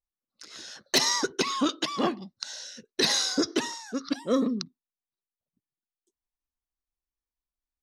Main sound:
cough